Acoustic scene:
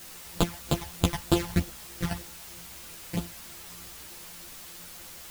kitchen